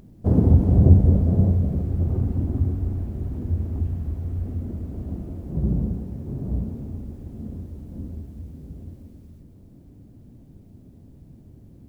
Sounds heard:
thunder, thunderstorm